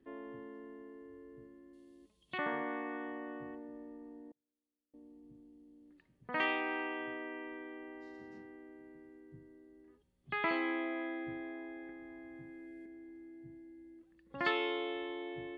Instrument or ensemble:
electric guitar